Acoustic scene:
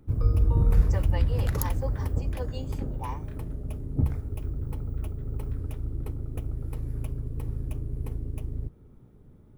car